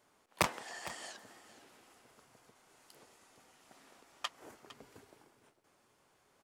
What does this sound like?
flare fire real dull crack
fire, flare, shot